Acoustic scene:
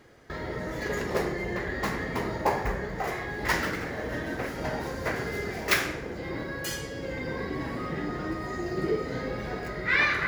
cafe